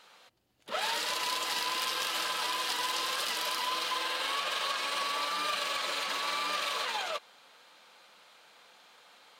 A shredder shredding paper